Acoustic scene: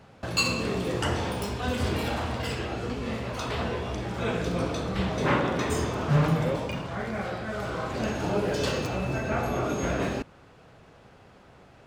restaurant